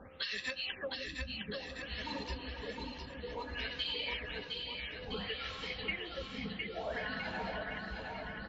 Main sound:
laughter